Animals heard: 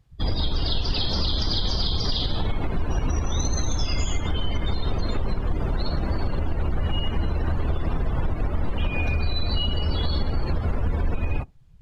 Black-throated Green Warbler, Eastern Wood pewee, Hermit Thrush, Ovenbird, Red-eyed Vireo